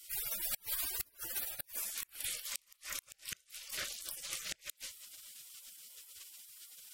turning off tub
sound, class, intermediate